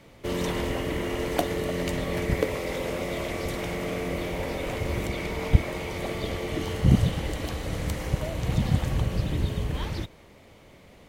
Boat Passing By The Dock
I was standing on the dock of our marina and recorded this small boat passing by. Recorded with my Sony stereo recorder.
Boat, Passing, Stereo